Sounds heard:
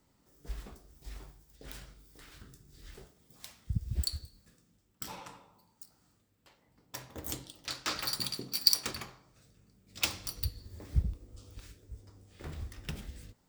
door open close, footsteps, keychain